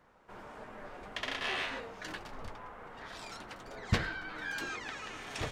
creaking door
Sound of a screen door closing.